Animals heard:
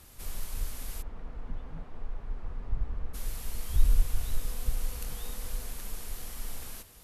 Hawaii Amakihi